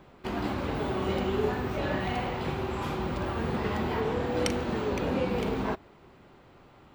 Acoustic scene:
restaurant